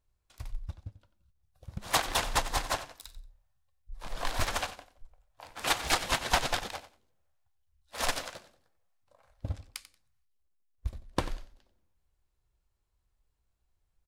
cornflakes package rustle shake fall
flakes package, shaking, rustle, fall
cornflakes, fall, flakes, food, package, shake